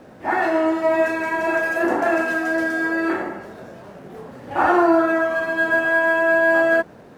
Street Ambience muezzin
Recorded in Agadir (Morocco) with a Zoom H1.
Agadir, ambience, Arabic, Morocco, muezzin, prayer, street